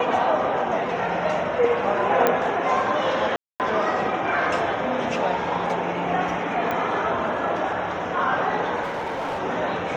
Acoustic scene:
crowded indoor